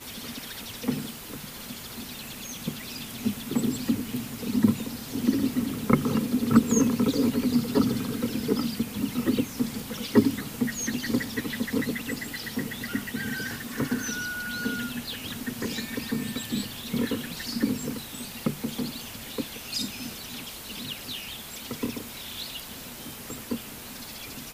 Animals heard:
White-browed Coucal